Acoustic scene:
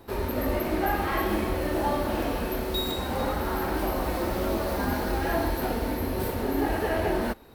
subway station